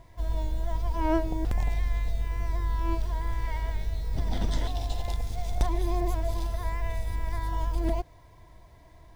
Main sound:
mosquito